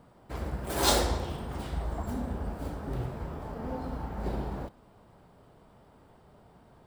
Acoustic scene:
elevator